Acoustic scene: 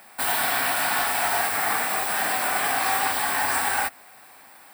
restroom